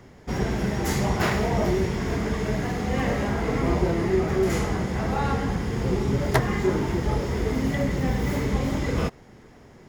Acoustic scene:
crowded indoor